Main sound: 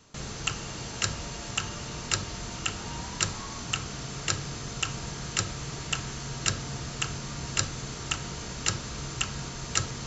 valve